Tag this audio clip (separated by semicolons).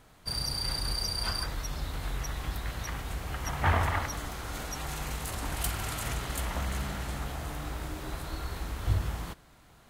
autumn; gravel; late-summer; field-recording; motorbike; kashiwa; outside; traffic; ambience; cicadas; town; atmosphere; cars; countryside; birds; steps; ambiance; fall; nature; bugs; japan; outdoors; city; rural; motorcycle; walking; crickets; footsteps